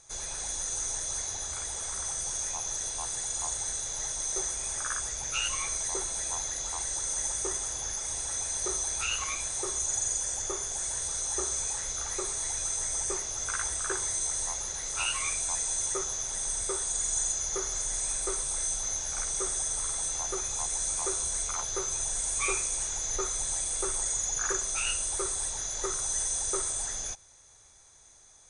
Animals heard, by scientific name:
Boana albomarginata, Boana faber, Phyllomedusa distincta